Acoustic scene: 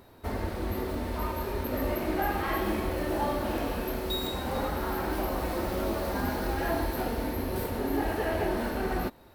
subway station